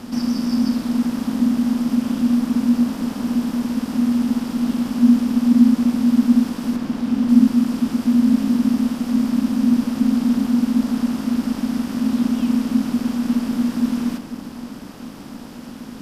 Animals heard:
Blue-headed Vireo, Yellow-rumped Warbler